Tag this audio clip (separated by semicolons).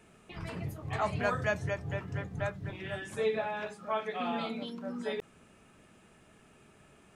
bored; free; fun; random; saturday; silly; sound; techno